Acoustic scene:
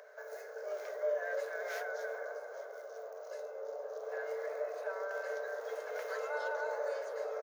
car